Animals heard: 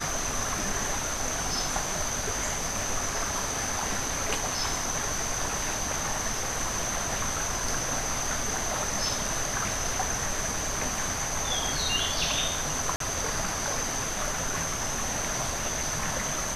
Rufous-breasted Wren